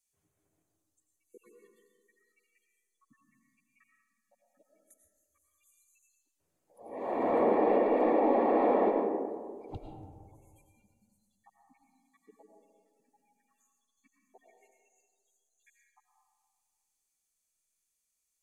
A recording of a Livingstone keyboard using a really bad voice recorder on a Samsung camera, and further painstakingly converted to stereo and filtered in Audacity. From a few years ago.